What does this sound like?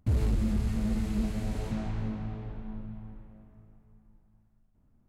My take on the inception sound.